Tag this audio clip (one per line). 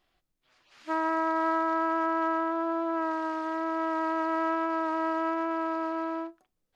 E4
good-sounds
neumann-U87
single-note
trumpet